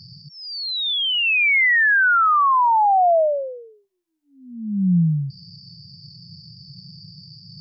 Cartoon Falling Whistle
A cartoon-ish falling sound created by me in Chiptone.